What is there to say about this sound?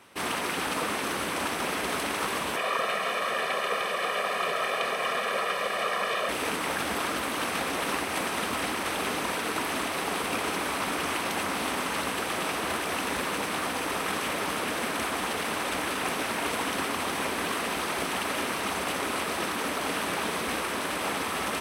Stream Waterfall Wales
This is a recording of small waterfall, about 3ft drop, in a stream near Rhos, Wales. We had had heavy rain overnight so it was in full flow. To me it also sounds like heavy rain falling. Recorded on Zoom H4N Pro. There is some handling noise at the beginning and end.